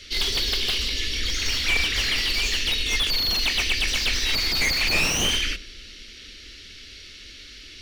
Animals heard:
Apapane, Iiwi, Omao